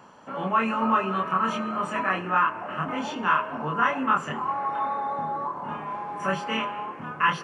Recording of traditional play in Tokyo-Edo Museum, with ECM MS907 and MD MZN-710